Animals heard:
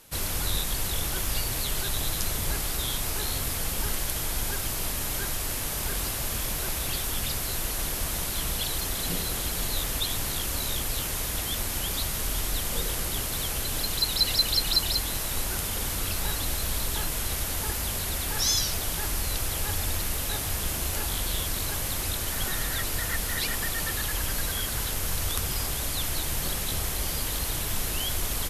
Erckel's Francolin, Eurasian Skylark, Hawaii Amakihi